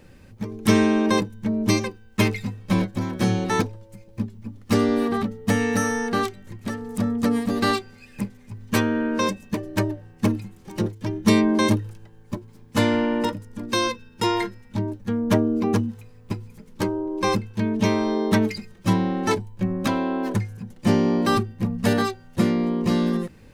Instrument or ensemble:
acoustic guitar